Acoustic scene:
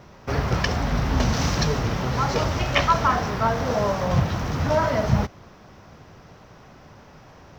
residential area